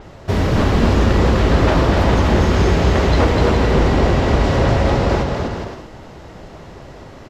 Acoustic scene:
subway station